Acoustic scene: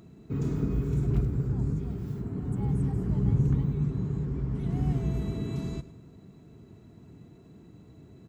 car